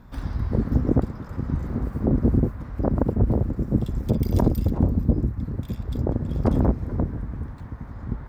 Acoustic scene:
residential area